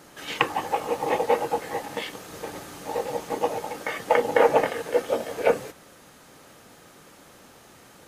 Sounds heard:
writing, domestic sounds and home sounds